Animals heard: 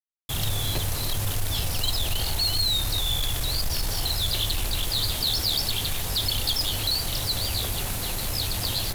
Eurasian Skylark